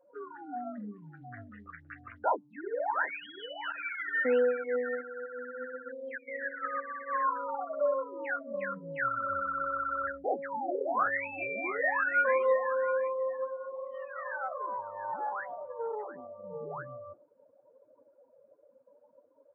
microKorg and Garageband VST.
birdsong, jungle, synthetic-atmospheres